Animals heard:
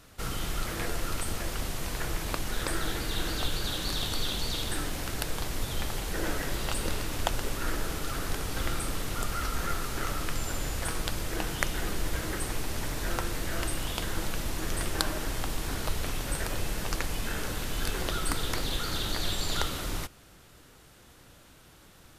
American Crow, Blue-headed Vireo, Ovenbird, Red-breasted Nuthatch, Red-winged Blackbird